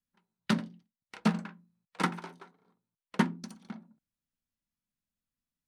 Bucket of Junk Drop In
Dropping different items into a 5-gallon plastic bucket. Recorded in treated room with Shure SM78.
junk, bucket, clattering